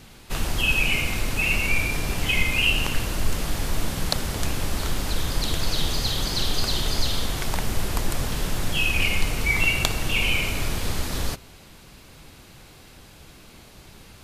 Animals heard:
American Robin, Ovenbird